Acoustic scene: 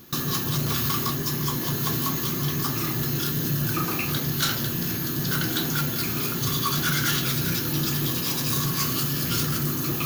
restroom